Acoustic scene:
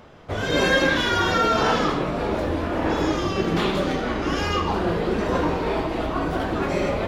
cafe